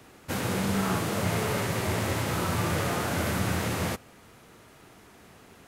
Czech Bohemia Deer Close
Deer calling and rutting in Czech Republic Bohemia area
Close up
deer, gutteral, countryside, animal, field-recording, nature, creepy